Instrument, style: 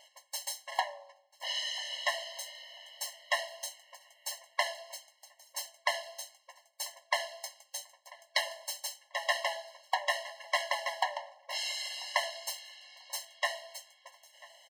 drum kit, rock